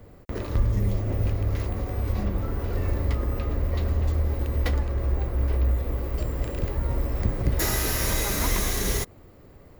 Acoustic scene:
bus